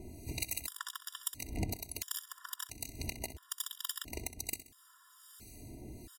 campfire medium slight forest slap echo
medium, forest